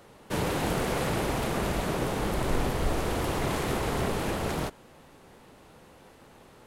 Mar desde la escollera de costado
Mar con turbulencia mediana, tomado de costado.
Medium-swirl sea recorded from the side.
mar, ocean, sea